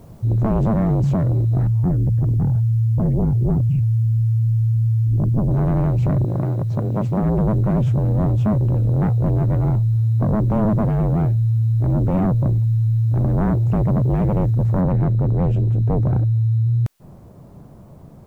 unintelligible radio
unintelligible transmission / alien transmission / broken speaker / radio chatter
electronic, transmission, chatter, speech, robot, broken, noise, signals, male, radio, chat, voice, interference, alien